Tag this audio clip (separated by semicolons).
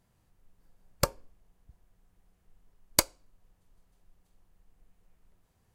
switched; toggle; push; button; switches; electric; light; press; switching; click; electrical; switch; electricity; ON; buttons; flip; off